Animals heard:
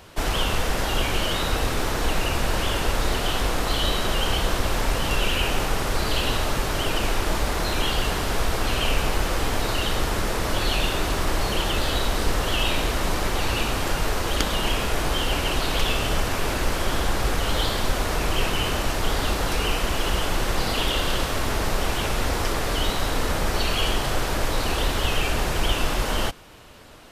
Red-eyed Vireo